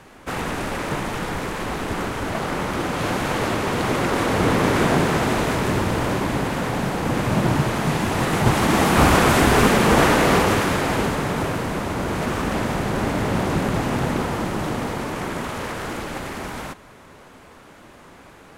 Ambience EXT day beach medium waves 3 (estoril portugal)
waves, beach, zoom, portugal